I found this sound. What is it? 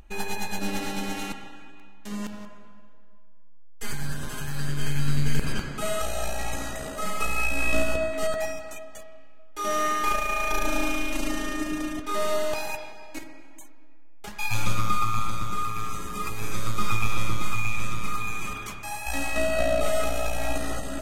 experimental 8 bit audio research 3
Old experiments using a simple 8 bit VST controlled by a midi keyboard. Recorded in real time by messing around with my effects rack in my DAW, changing effect orders on the fly, disabling and enabling things etc. Very fun stuff :D
dissonant, broken, experimental, lo-fi, effects, noise, vgm, computer, glitch, alien, harsh, 8-bit, chiptune